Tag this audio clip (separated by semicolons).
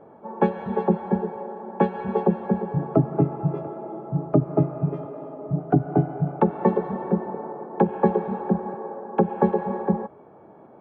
ambience; atmospheric; calm; chillout; chillwave; distance; electronica; euphoric; far; melodic; pad; polyphonic; soft; spacey; warm